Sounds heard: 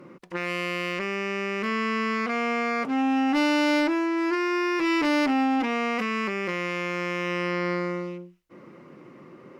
wind instrument and woodwind instrument, musical instrument, music